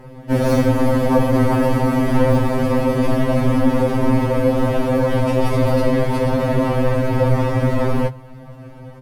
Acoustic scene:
subway station